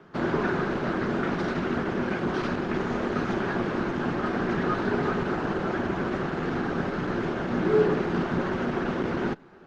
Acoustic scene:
residential area